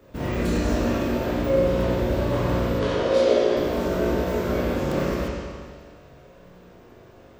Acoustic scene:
subway station